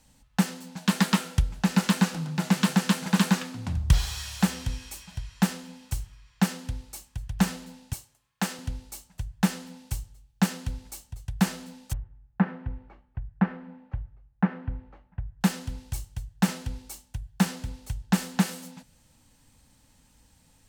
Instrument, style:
drum kit, rock